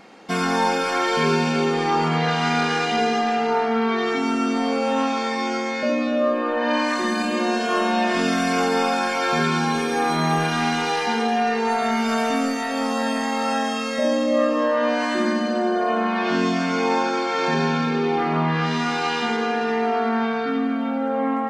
ambient type melody
Some type of tamboura preset on dexed.
melody, ambient, dx7, sound, melodic